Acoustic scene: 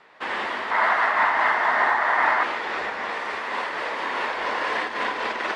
street